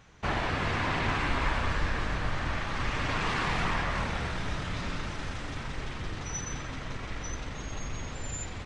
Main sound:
truck